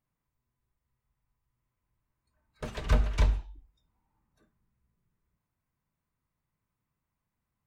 The sound of a locked door being interacted with.
Door, Game, Locked